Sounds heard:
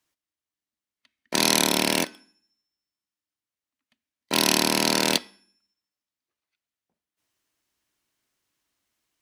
tools